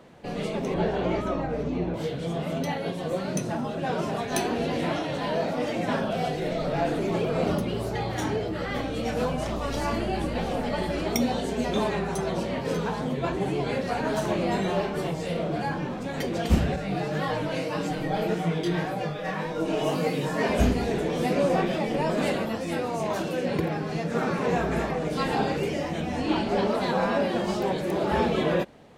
Murmullo - restaurante | Murmur - restaurant
publico, place, murmur, people, publicspaces, murmullo, peopleeating, public, eating